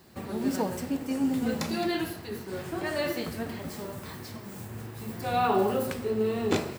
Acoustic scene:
cafe